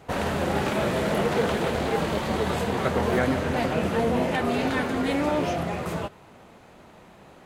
160716 HSN spanish plaza
Spanish Puerto Cudillero on a Saturday evening. People talking vividly. A car passes by.
voices, Asturias, Spain, field-recording, crowd, harbor, street, people